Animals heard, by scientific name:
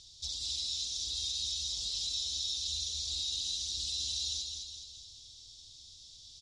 Psaltoda plaga